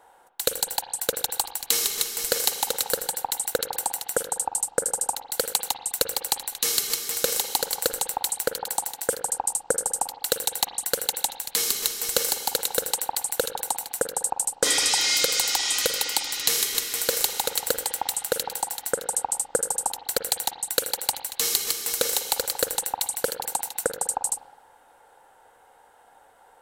It works with some Amplitude Effects and Modulations and at least the most sounds are layered with Delay and Eq. Created with Music Studio
Bacbeat, Bass, Drum, Glitchy, n